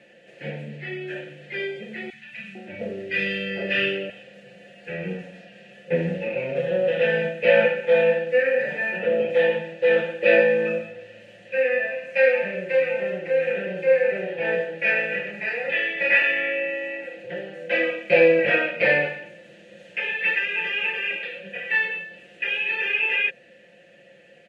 Electric Guitar Test inside Music Shop
Guitarist plays some test music sounds with Electric Guitar in the Hall of Music Shop
rehearsal, live-music, live-sound, probe, guitarist, music-hall, chords, live-guitar-sound, test, music-sounds, electric-guitar, testing, music-shop, music-stock